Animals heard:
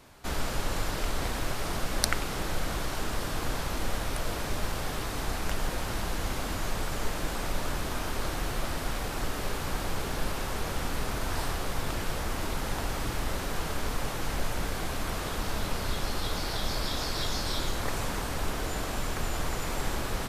Blackburnian Warbler, Golden-crowned Kinglet, Ovenbird